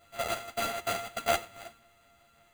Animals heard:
Red-fronted Prinia